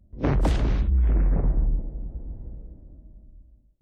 Sci-Fi explosion for different guns.
The Effect is created in Adobe Audition 2019 CC.
The source sound was a bomb explosion, which can be found in free access on the Internet without any rights.
Added effects distortion and Sci-Fi style.
sci-fi, futuristic, sfx, game, explosion, fx